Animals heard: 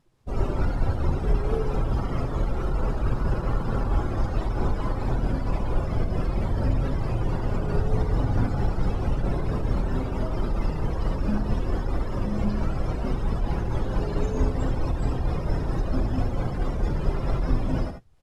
White-tipped Dove